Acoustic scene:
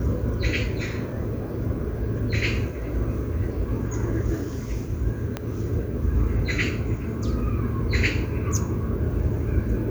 park